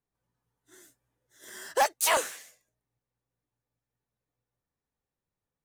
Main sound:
sneeze